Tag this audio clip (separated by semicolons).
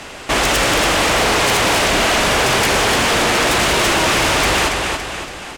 ambiance; splash; water; splashing; swim; field-recording; pool; swimming